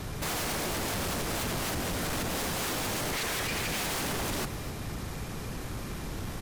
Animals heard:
Wood Thrush